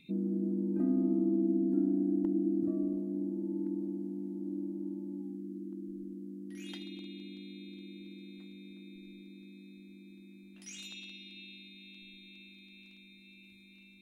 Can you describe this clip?
Crystal Bowls, Gong, and Voice
Not a mix, this is a single track recording, segment of a live acoustic session, featuring crystal singing bowls of varying notes and sizes, 30-inch diameter Zildjian gong, and vocal toning aligned with the bowls. Recorded with Zoom H4N via onboard mics, placed 8-feet in front, centered, 2-feet above ground. Recorded on 2-12-2015 at 5:30 pm MST.
crystal-bowls, field-recording, gong, music-therapy, sound-healing, vocal-toning